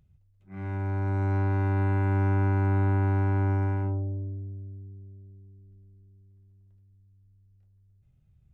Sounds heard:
bowed string instrument, musical instrument, music